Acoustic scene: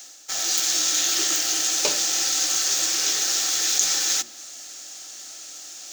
restroom